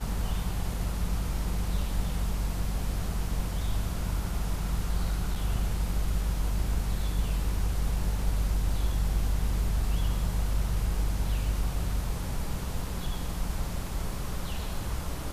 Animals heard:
Blue-headed Vireo